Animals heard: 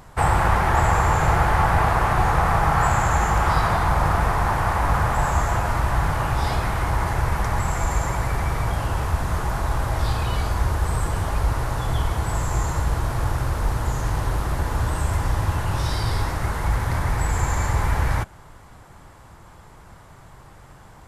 Gray Catbird, Northern Cardinal, unidentified bird